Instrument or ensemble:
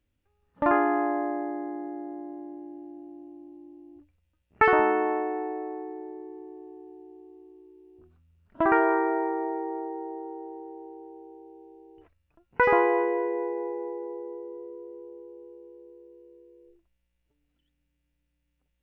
electric guitar